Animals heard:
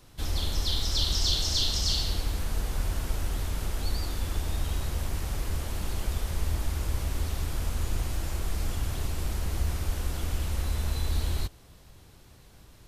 Black-throated Blue Warbler, Blackburnian Warbler, Eastern Wood pewee, Ovenbird